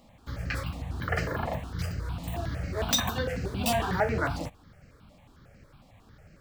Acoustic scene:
restaurant